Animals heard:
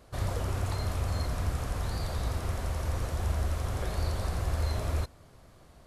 Blue Jay, Eastern Phoebe